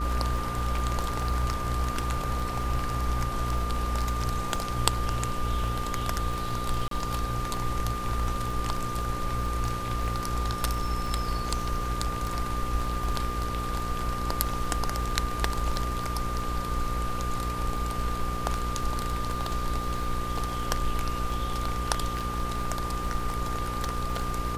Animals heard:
Black-throated Green Warbler, Scarlet Tanager